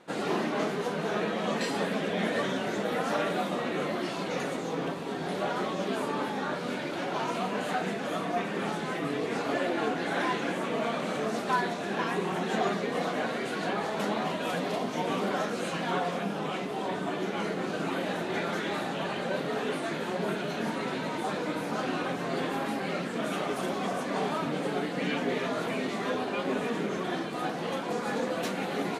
recorded in a bistro